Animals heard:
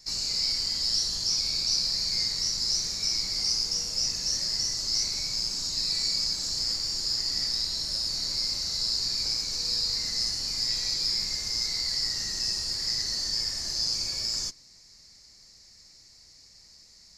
Black-faced Antthrush, Dusky-throated Antshrike, Hauxwell's Thrush